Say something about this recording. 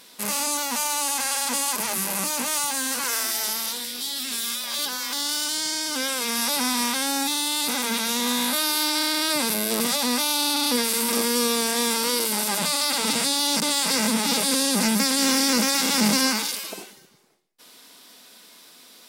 Trapped Fly
A stereo recording of a fly stuck in flypaper, at about 24s I realised that the fly was the other side of the paper and moved the mics. Zoom H2 Front on-board mics. The reason it is so abrupt at the end is that I foolishly decided to get an external mic. My wife told me that it never made another sound as soon as I left the room. Does this count as a field recording ?
buzzing, bzz, wings, zzzz